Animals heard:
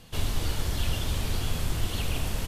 Ovenbird, Red-eyed Vireo